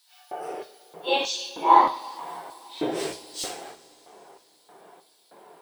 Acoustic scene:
elevator